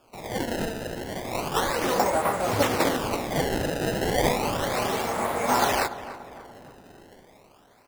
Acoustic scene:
restaurant